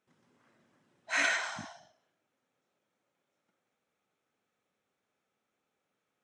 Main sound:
sigh